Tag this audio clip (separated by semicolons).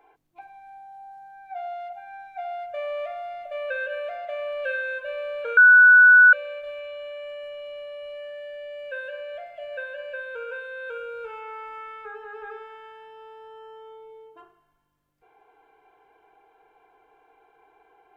chinese; ethno; fltna; flute; gourd; music; yunnan